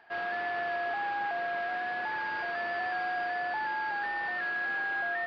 Another RTTY radio signal
electronic, noise, ham, rtty, shortwave, signal, static, radio